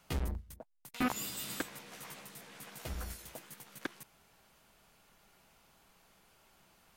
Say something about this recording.
MOV.beat sonidus 1
Computer beat Logic
distorsion, loop, beat, computer, processed